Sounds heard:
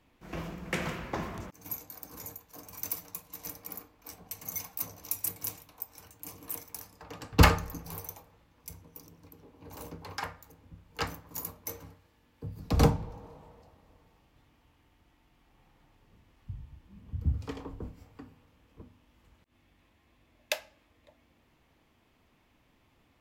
door open close, footsteps, keychain, light switch